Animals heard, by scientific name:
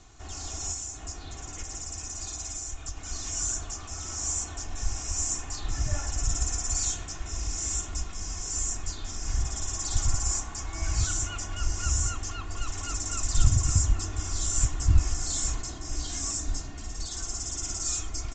Amphipsalta zelandica